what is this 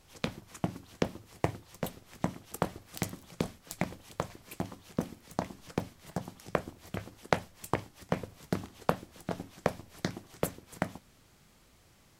concrete 12c squeakysportshoes run
Running on concrete: squeaky sport shoes. Recorded with a ZOOM H2 in a basement of a house, normalized with Audacity.